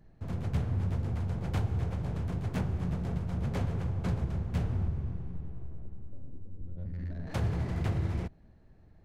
trailer build
A 12 sec trailer tension builder using plugins "Serum" and "Action Stikes".
I used a preset in Action Strikes and did a little bit of modifying.
With Serum I synthesized the sound from scratch using many of its parameters.
Trailer, ActionStrikes, Serum